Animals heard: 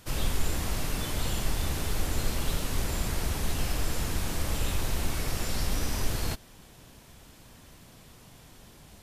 Black-throated Green Warbler, Golden-crowned Kinglet, Red-eyed Vireo